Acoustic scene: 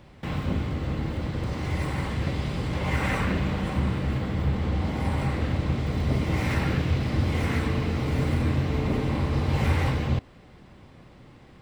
car